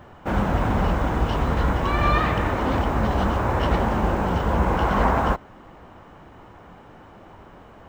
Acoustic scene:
residential area